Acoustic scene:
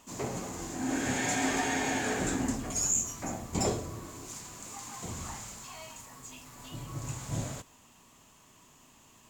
elevator